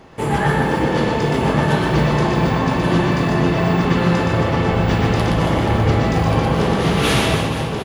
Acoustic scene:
cafe